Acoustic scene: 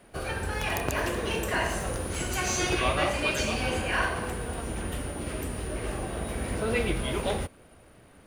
subway station